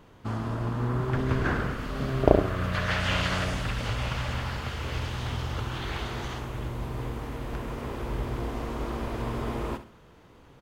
VW Golf GTI Pull Away (Zoom H2n M&S)
VW Golf GTI pulling away. Recorded on the Zoom H2n Midsde.
away, accelerating, accelerate, pull, golf, race, vw, engine, gti, acceleration